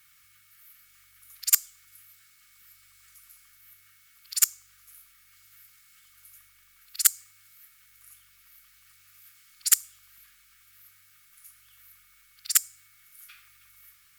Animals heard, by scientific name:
Parasteropleurus perezii